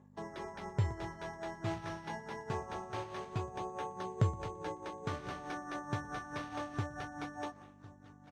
the musican
I made this sound with lmms. Just listen and decide if you like it or not... I used three SynthAddSubFX plugins and some other like kicker too. You dont have to credit. Write in the comments for what you used it!
electronic, Ambiance, sci-fi, music, atmosphere